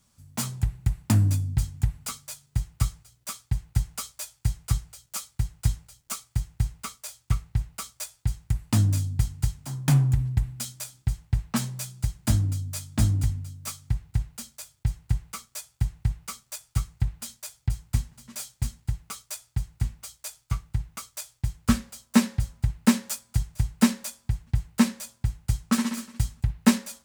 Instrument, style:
drum kit, latin